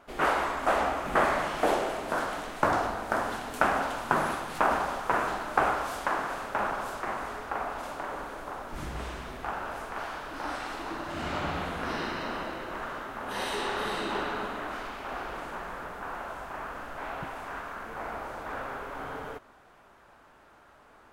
03.11.11: about 14.20. ambience of the one of corridors in the Cultural Center Castle in Poznan. echoizing sound of steps.